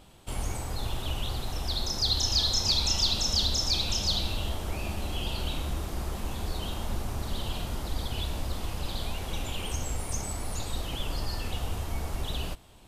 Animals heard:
Blackburnian Warbler, Ovenbird, Red-eyed Vireo